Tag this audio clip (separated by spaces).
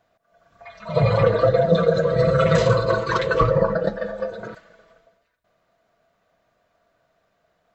Monster Growl